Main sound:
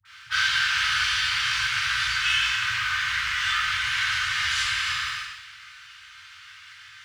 horn honk